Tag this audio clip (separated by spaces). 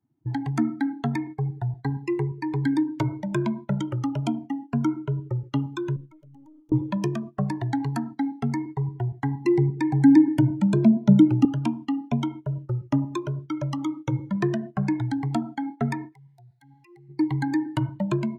space drizzling nature jungle mysterious weather rain music intresting